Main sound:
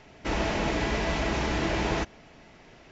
fan